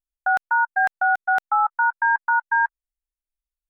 HARDOUINEAU Julien 2013 2014 son5
Made using Audacity only
Generate DTMF sound
Decrease the tempo of the sound
Add two more notes by copy-cut
Typologie : Itération variée
Morphologie :
Masse : Groupe tonique
Timbre : Froid
Grain : Lisse
Allure : Stable
Dynamique : Multiples attaques sèches
Profil mélodique : Variation scalaire